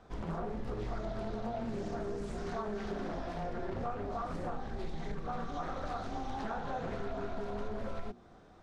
street sounds plus music
Nadezhda district, Sliven, Bulgaria
This is an important Roma "Ghetto" in Bulgaria.